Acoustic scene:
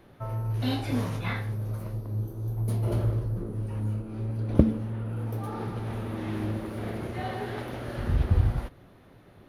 subway station